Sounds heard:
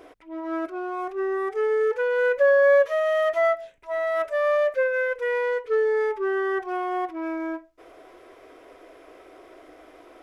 wind instrument and woodwind instrument, musical instrument, music